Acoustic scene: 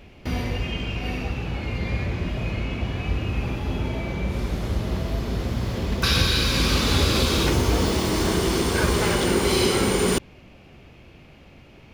subway